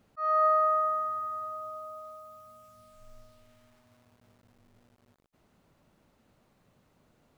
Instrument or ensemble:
dan tranh